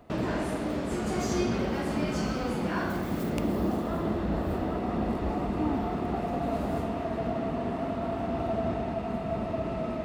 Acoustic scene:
subway station